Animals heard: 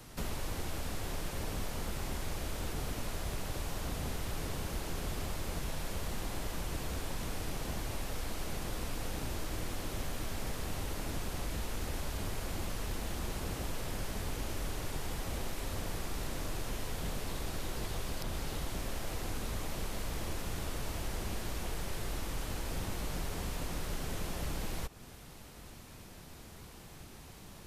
Ovenbird